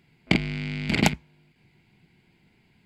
TRS jack inserted into the socket on an electric guitar
socket, guitar, electric